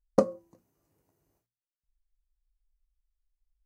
Metal Timbale closed 017
closed, conga, god, home, real, record, trash